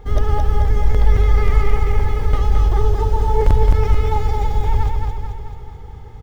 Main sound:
mosquito